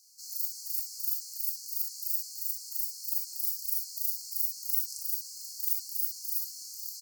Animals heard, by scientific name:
Platycleis albopunctata